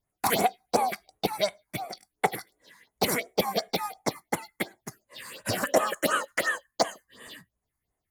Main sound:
cough